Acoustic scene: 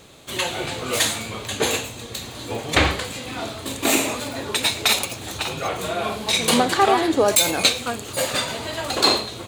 restaurant